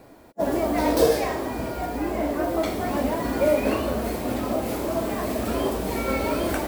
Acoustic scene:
restaurant